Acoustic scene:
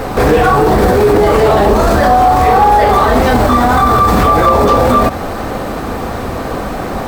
cafe